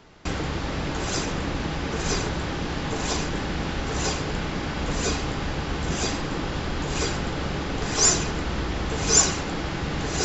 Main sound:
slide rail